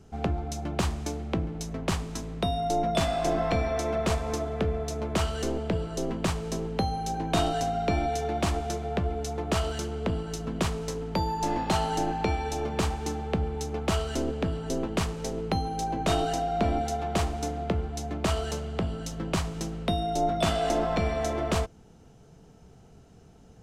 Nebula -techno house minitrack.110Bpm.